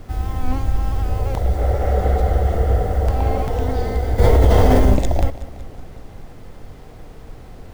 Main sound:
mosquito